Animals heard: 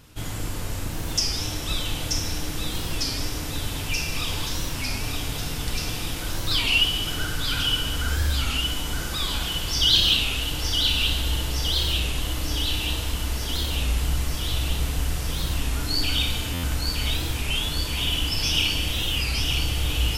American Crow, Blackburnian Warbler, Great Crested Flycatcher, Red-eyed Vireo, Yellow-bellied Sapsucker